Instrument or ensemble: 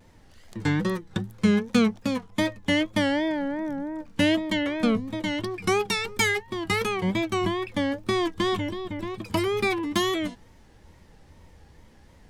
acoustic guitar